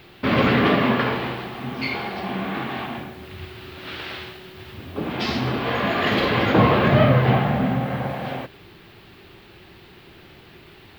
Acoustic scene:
elevator